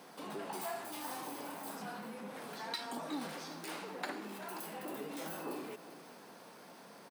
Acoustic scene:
crowded indoor